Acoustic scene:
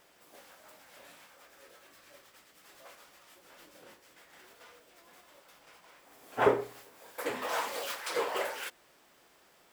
restroom